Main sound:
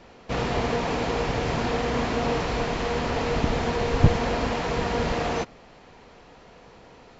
fan